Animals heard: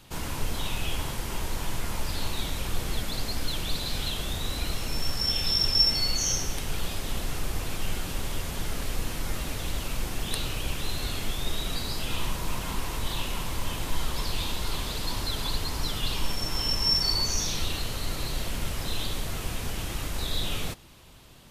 Black-capped Chickadee, Black-throated Green Warbler, Common Yellowthroat, Eastern Wood pewee, Red-eyed Vireo